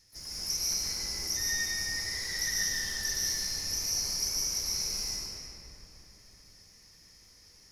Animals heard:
Black-faced Antthrush, Dusky-capped Greenlet, Hauxwell's Thrush